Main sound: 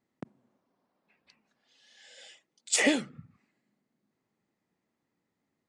sneeze